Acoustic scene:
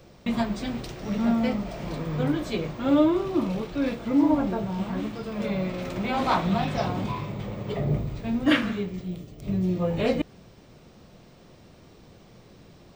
elevator